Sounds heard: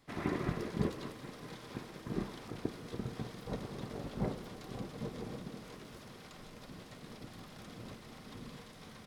thunder, rain, water, thunderstorm